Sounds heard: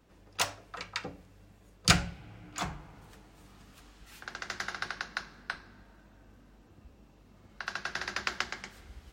door open close